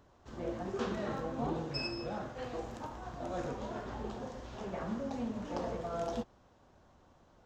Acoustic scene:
crowded indoor